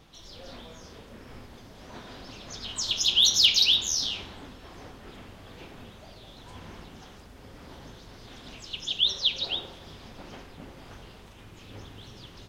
early morning riad
Early morning birdsong and other background noises, recorded on a Riad rooftop in Marrakech, Morocco.